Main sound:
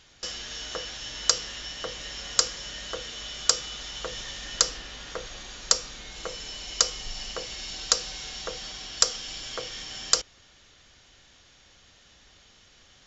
valve